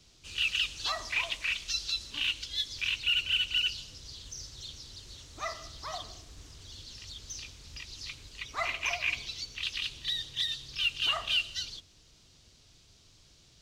dog frog
the sound of a far country farm whit a dog and birds and frog recorded with Marantz PMD660 and internal microphone
dog, birds